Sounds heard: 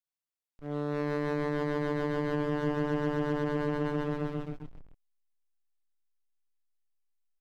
wind instrument and woodwind instrument, musical instrument, music